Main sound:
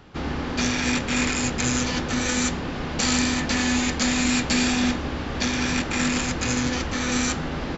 slide rail